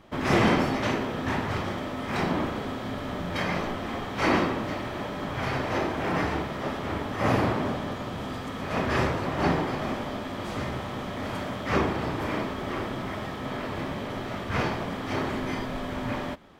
construction backhoe heavy digger echo1
backhoe, digger, heavy